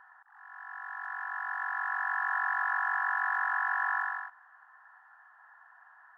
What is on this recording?
Security Scanning 01 Remastered
Security Scanning
Can for example be a robot patrolling or lasers that you have to avoid in order to not get detected and / or killed!
If you enjoyed the sound, please STAR, COMMENT, SPREAD THE WORD!🗣 It really helps!
More content Otw!